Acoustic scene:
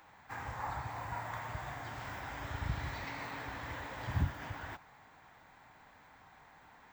residential area